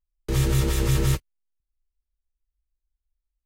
DnB&Dubstep 012
DnB & Dubstep Samples